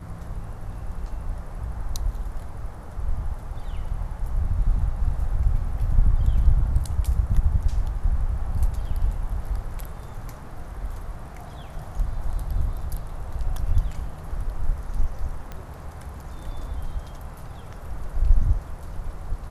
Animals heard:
Black-capped Chickadee, Northern Flicker